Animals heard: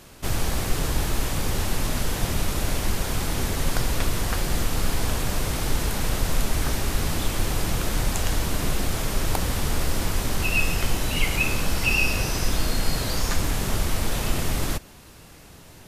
American Robin, Black-throated Green Warbler